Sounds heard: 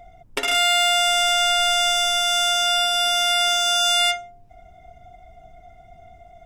bowed string instrument, musical instrument, music